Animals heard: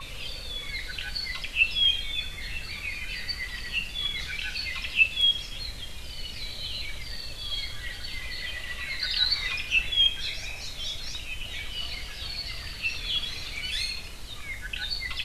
Apapane, Hawaii Akepa, Hawaii Amakihi